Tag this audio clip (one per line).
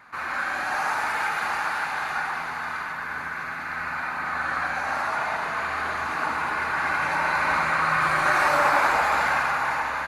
trucks
wet